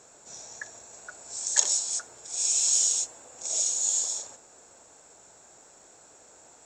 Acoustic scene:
car